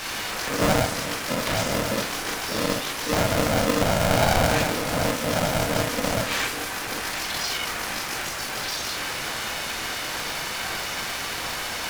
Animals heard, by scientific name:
Metrioptera brachyptera